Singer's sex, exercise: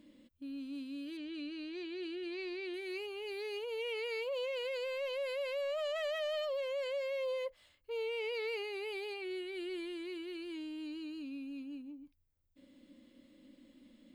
female, scales